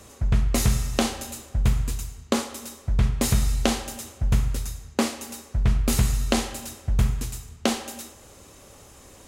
Funk Shuffle E
Funk Shuffle 90BPM
beat, drum, funk, shuffle, swing